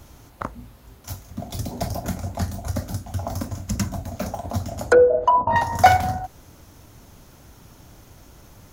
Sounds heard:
keyboard typing, phone ringing